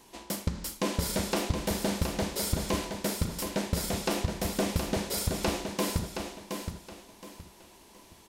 DL BA017 175
Original Drumloop at 175 bpm
acoustic, 175, beat, bpm